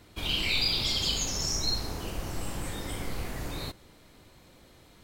140809 FrybgWb Forest Evening F
Evening in the forest above the German town of Freyburg on Unstrut, located in the valley between a vineyard and Neuenburg Castle.
Natural sounds abound: birds singing, insects, wind in trees and creaking branches, with a very nice "forresty" reverb.
The recorder is located at the bottom of the valley, facing towards the town, which, however, is no longer audible this deep in the forest.
These are the FRONT channels of a 4ch surround recording.
Recording conducted with a Zoom H2, mic's set to 90° dispersion.
4ch, atmo, forest, rural, summer, vineyard, woodland